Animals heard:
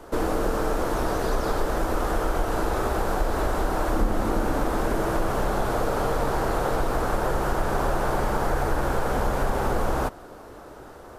Chestnut-sided Warbler